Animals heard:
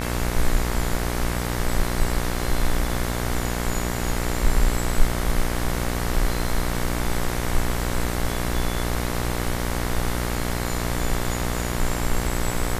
Golden-crowned Kinglet, Mountain Chickadee, Red-breasted Nuthatch